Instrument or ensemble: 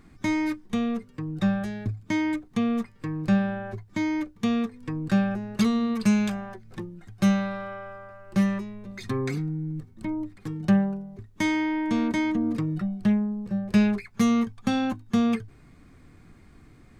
acoustic guitar